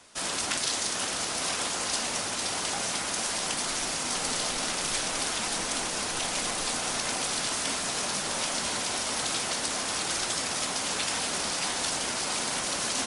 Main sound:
rain